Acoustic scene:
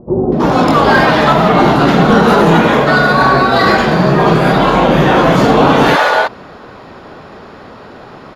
restaurant